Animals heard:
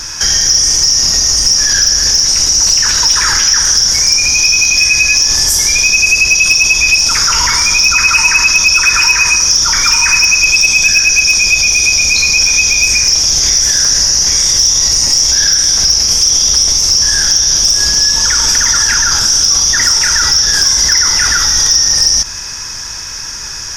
Black-faced Antthrush, Gray Antbird, Little Tinamou, Plain-winged Antshrike, Purple-throated Fruitcrow, Thrush-like Wren